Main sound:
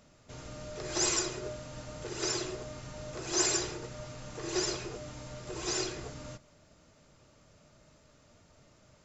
slide rail